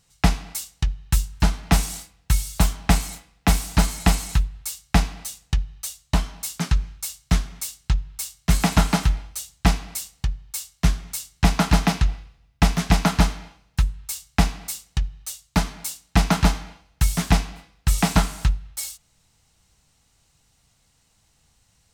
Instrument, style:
drum kit, rock